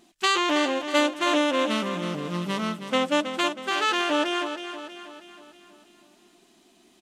Sax-Ten-Phrase3
Part of Tenor sax solo